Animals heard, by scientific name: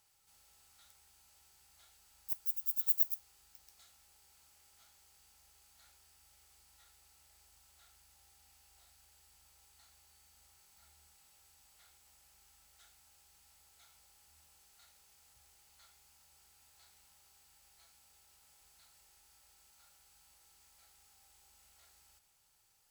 Phaneroptera falcata